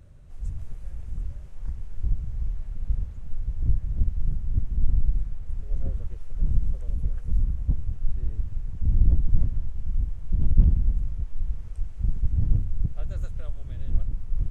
Some recordings of Menorca in vacations the last summer.